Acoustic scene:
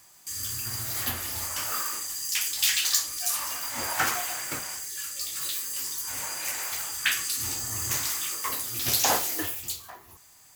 restroom